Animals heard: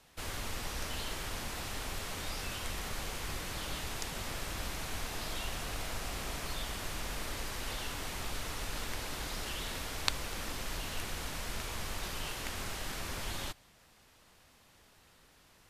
Red-eyed Vireo